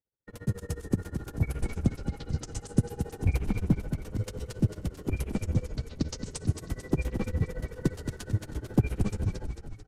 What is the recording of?
muvibeat3 130BPM
made with vst instruments